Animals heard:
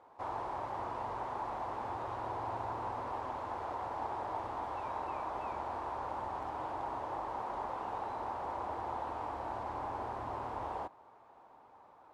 Tufted Titmouse